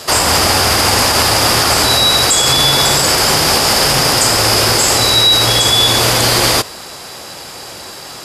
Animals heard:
Black-capped Chickadee, unidentified bird